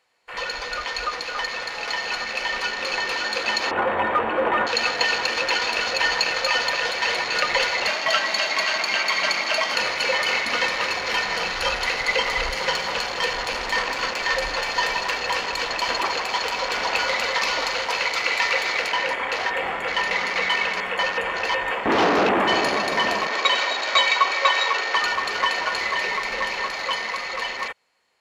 Binaural field-recording of neighbors banging pots and pans for independence elections. Everyday before 9N 2014 at 22:00. There is some undesired wind noise, so, not a high quality recording.
demostration, ambiance, barcelona, 9n, catalonia, binaural, soundman, okm-II, field-recording, city, zoom, h1, independence